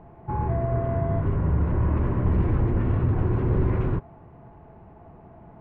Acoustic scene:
bus